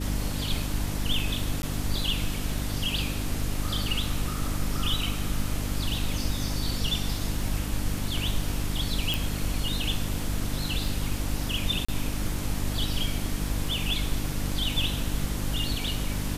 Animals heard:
American Crow, Black-throated Green Warbler, Indigo Bunting, Red-eyed Vireo